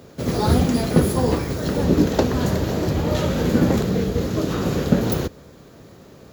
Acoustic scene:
subway